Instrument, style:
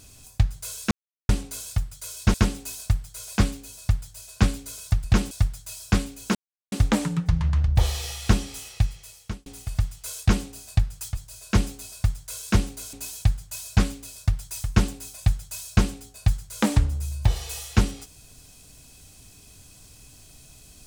drum kit, dance